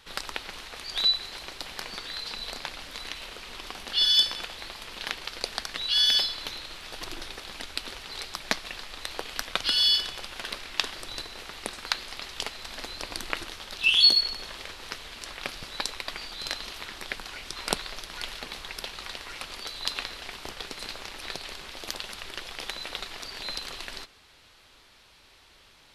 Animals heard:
Hawaii Amakihi, Iiwi